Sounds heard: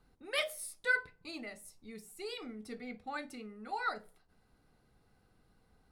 yell, shout, human voice